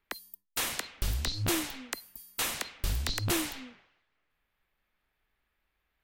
Electro Loop 132 BPM
This is some kind of eletro drumloop made @132 BPM with FL Studio.Enjoy!
132, bpm, drum, drumloop, electro, loop